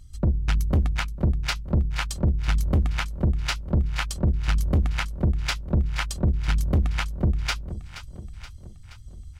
Drum loop.
A drum loop made in Reason.
drum, loop